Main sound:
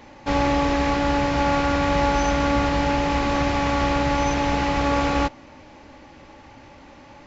fan